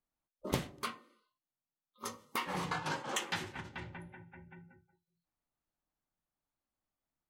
1970 VW Bug trunk lid
Opening and closing the engine compartment lid.
Bug, car, close, hinge, old, trunk, VW